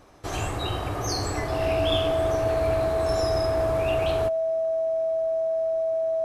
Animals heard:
Gray Catbird